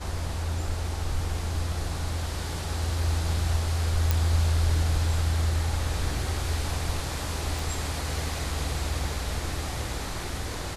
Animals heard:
unidentified bird